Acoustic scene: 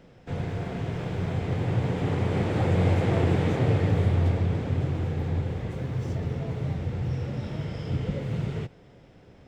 subway